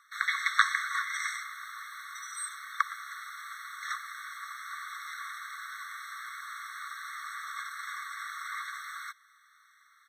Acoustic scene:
elevator